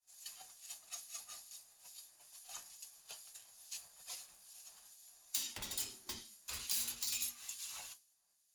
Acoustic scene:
kitchen